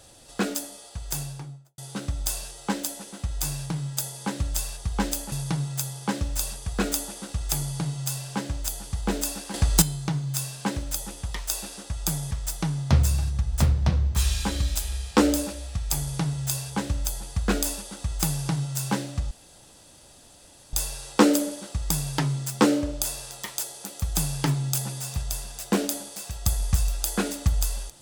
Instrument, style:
drum kit, afrocuban